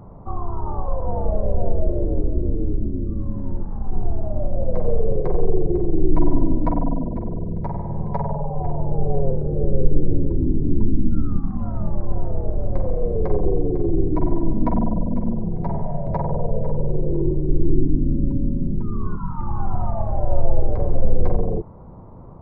used to illustrate a baby drinking milk in slow motion